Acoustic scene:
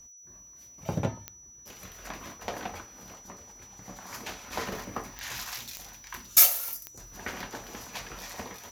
kitchen